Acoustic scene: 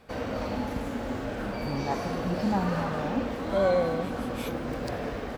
subway station